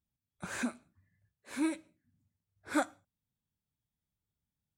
80-Lifting Mannequin
Lifting, Object